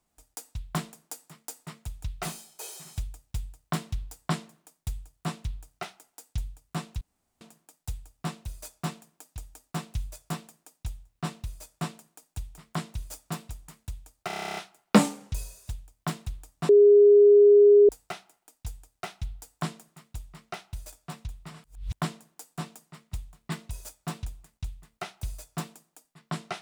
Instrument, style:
drum kit, funk